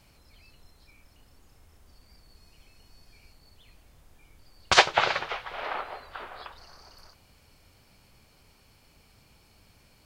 7 total gunshots from a distance with long echo trail. This was my neighbor shooting at his pond so there are ambient noises of bugs and birds in the background but the shots are nice and clear if you need them.